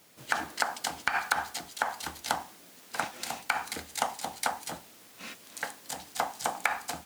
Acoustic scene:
kitchen